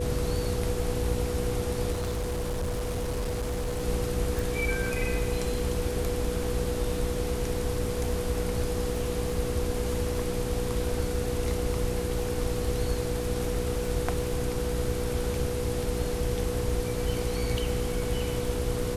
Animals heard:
Wood Thrush